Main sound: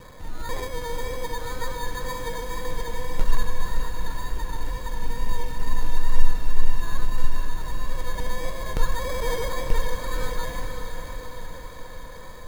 mosquito